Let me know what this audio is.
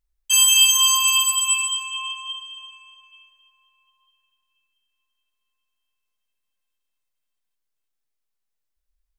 Christmas Bell 4
Xmas, bells, Christmas, Bell